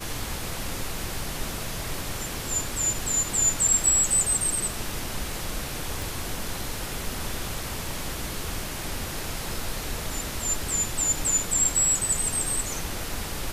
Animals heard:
Golden-crowned Kinglet, Mountain Chickadee